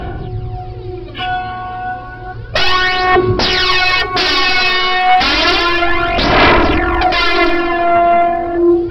So my neighbor was given a piano and when he was driving it home it flipped out of the truck and shattered on the road. He gathered up the pieces and unloaded them behind my house. The piano guts or harp leaned up against a tree and tempted me for days. I took my minidisc recorder out one day and strummed the strings. This is a raw unedited recording which I hope to use for a composition someday. Enjoy!